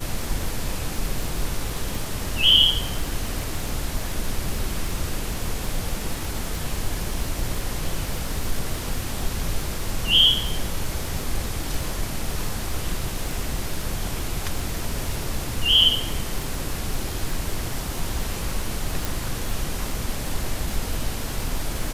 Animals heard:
Veery